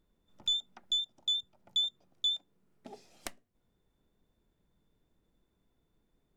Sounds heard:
typing, domestic sounds and home sounds